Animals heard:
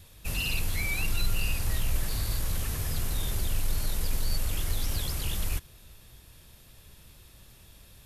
Eurasian Skylark, Red-billed Leiothrix